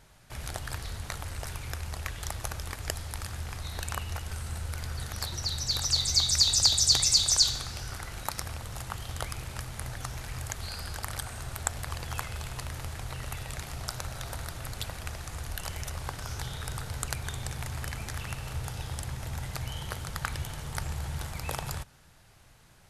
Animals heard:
Gray Catbird, Ovenbird